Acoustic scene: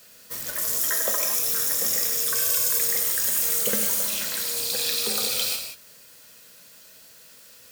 restroom